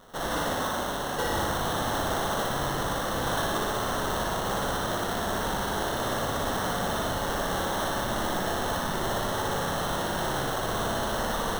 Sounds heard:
toilet flush, domestic sounds and home sounds